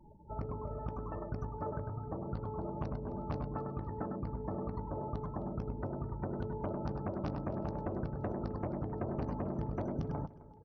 Stress. Your pulse is rising.
Modified 15" drum and modified drumsticks. Capacitance mic. Creative Soundblast PCI Platinum.